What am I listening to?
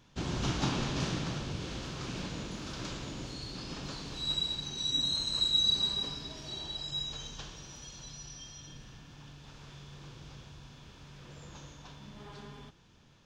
Underground Trains Binaural
Binaural recording of two passes from left to right of underground trains in London. Headphones essential
trains, underground, binaural